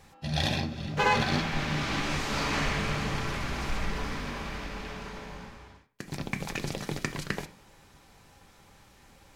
sanic boy
steps, foot, horn, bike, sreech